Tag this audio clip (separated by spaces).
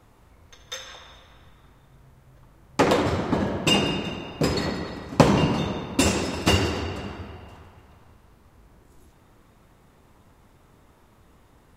courtyard hall far echo glass zoom-h2 distant